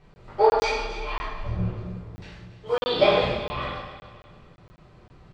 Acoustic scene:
elevator